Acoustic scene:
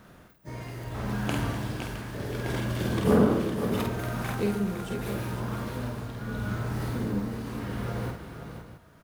cafe